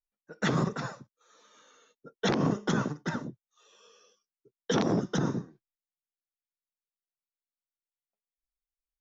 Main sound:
cough